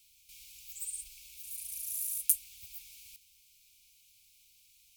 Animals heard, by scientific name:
Acrometopa macropoda